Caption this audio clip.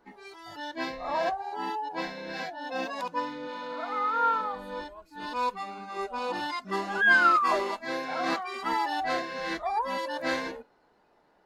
Dog singing, while accordion is being played. Voices in background. Norwegian. Tascam DR-100.
dog, accordion, bark, laughter